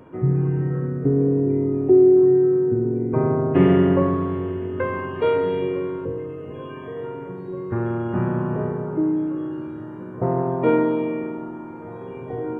pianosound made with m4l